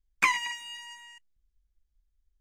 perc horn 3
the remixed samples / sounds used to create "wear your badge with pride, young man".
as suggested by Bram
printer, percussion, impresora, short